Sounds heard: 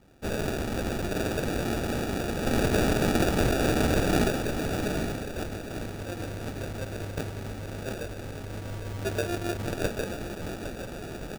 conversation, speech, human voice